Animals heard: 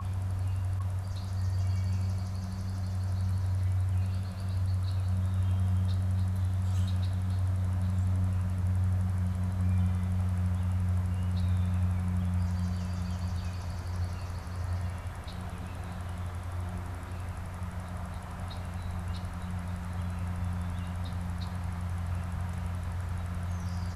Common Grackle, Red-winged Blackbird, Swamp Sparrow